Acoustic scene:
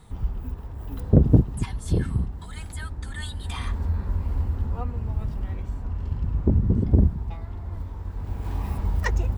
car